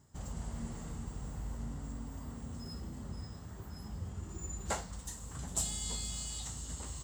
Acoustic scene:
bus